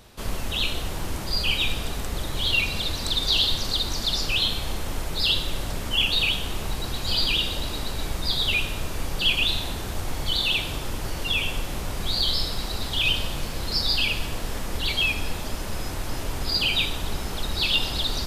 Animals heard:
Dark-eyed Junco, Ovenbird, Red-eyed Vireo